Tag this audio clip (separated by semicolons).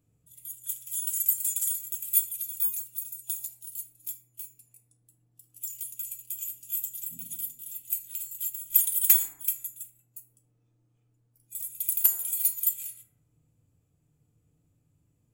llaves; llavero; ring; key; run; metal